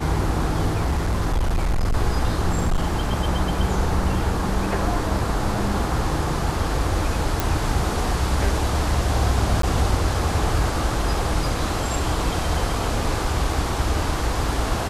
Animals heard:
American Robin, Northern Cardinal, Song Sparrow